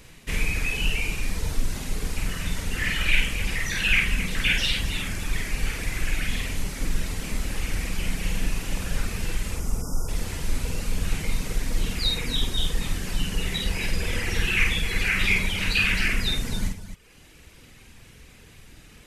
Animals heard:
Apapane, Omao, Red-billed Leiothrix